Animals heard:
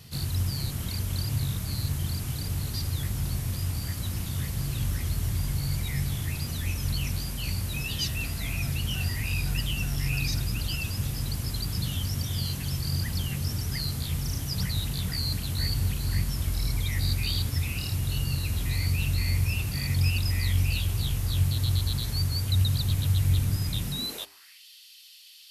Eurasian Skylark, Hawaii Amakihi, Red-billed Leiothrix